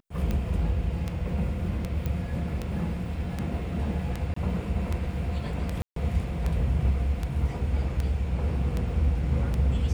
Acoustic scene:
subway